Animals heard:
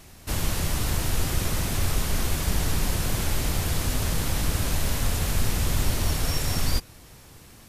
Black-throated Green Warbler